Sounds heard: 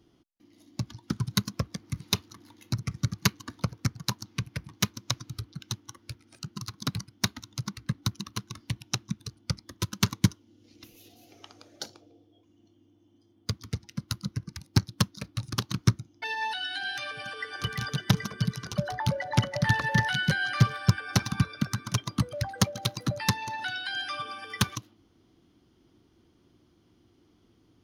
keyboard typing, light switch, phone ringing